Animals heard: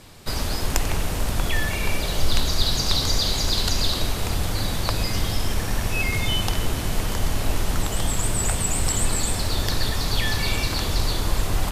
Black-and-white Warbler, Magnolia Warbler, Ovenbird, Wood Thrush